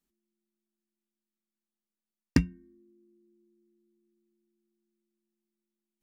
hit - metallic resonant
Hitting the base of the microphone stand.
If you want to tell me you've used something I've uploaded, that would be cool. Even better if you want to share a link to it. It's neither expected, nor required.
metallic, resonant, percussion, hit